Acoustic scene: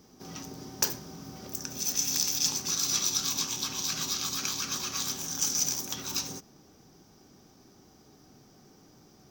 restroom